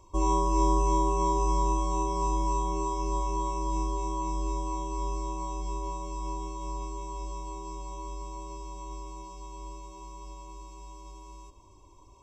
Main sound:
bell